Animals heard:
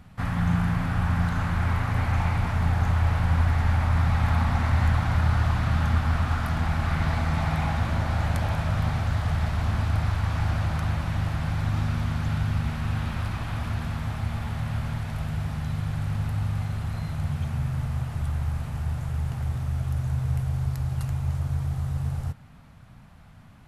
Blue Jay